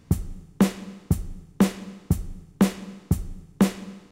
Just a drum loop :) (created with Flstudio mobile)
drums, dubstep, 120bpm, loop, synth, beat